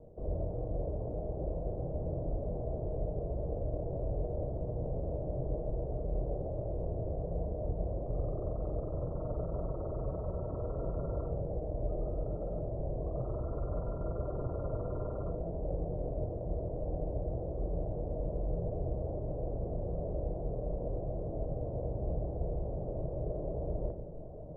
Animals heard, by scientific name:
Rhinella ornata